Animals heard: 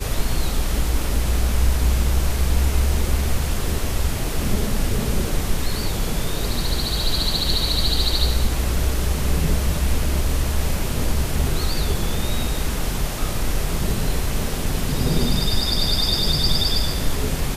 Eastern Wood pewee, Pine Warbler